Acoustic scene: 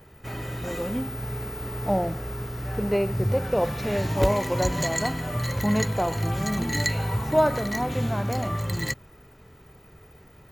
cafe